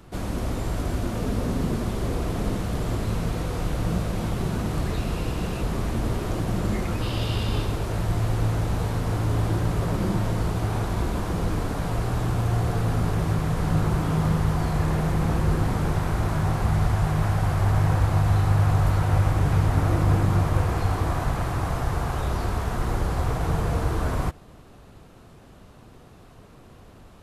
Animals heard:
Red-winged Blackbird